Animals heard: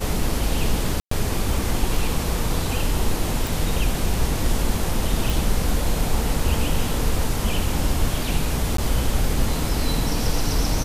Black-throated Blue Warbler, Red-eyed Vireo